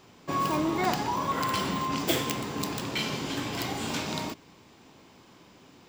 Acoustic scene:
restaurant